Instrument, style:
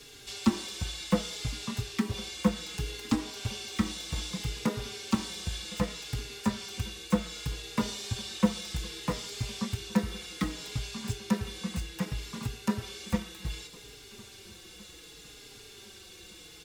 drum kit, rock